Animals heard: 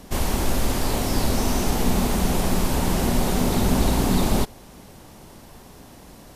Black-throated Blue Warbler, Ovenbird